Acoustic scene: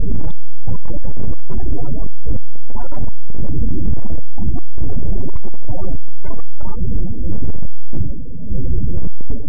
restaurant